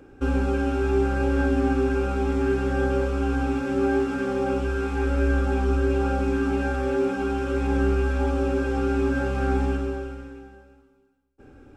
A suspense-moment sound. Recorded with Focusrite Scarlett 2i2 and Sony Sound Forge 10 using Kurzweil SP4-7.
horror, shock, shocked, suspense, tension, terror